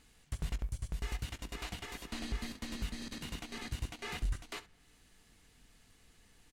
Ancient Kid 3
glitch, idm, break, drums